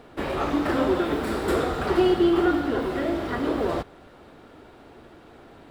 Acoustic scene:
subway station